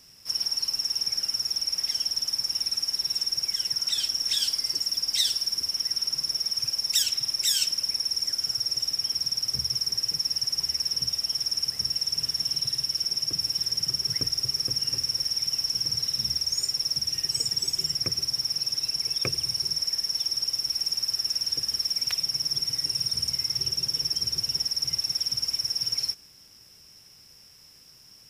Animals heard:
Red-cheeked Cordonbleu, White-rumped Shrike